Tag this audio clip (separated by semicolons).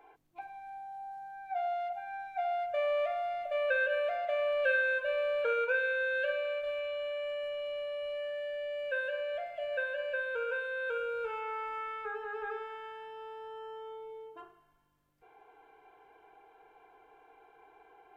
chinese; ethno; fltna; flute; gourd; music; yunnan